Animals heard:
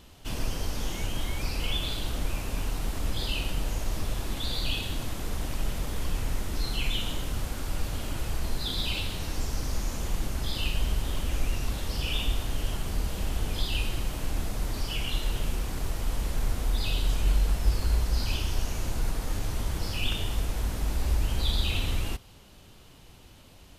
American Robin, Black-throated Blue Warbler, Red-eyed Vireo, Tufted Titmouse